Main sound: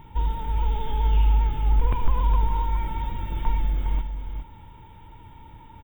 mosquito